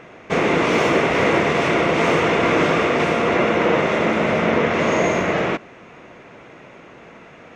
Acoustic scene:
subway